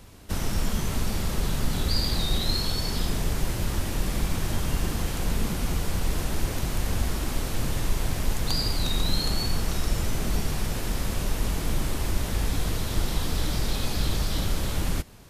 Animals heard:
Brown Creeper, Eastern Wood pewee, Ovenbird